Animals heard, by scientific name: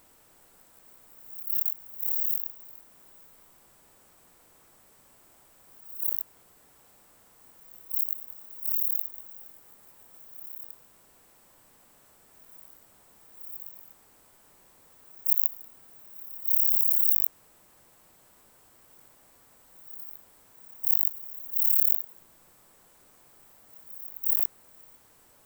Platycleis iberica